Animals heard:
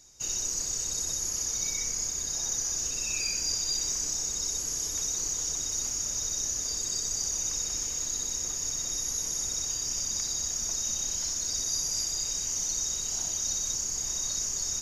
Black-spotted Bare-eye, Spot-winged Antshrike, Striped Woodcreeper, unidentified bird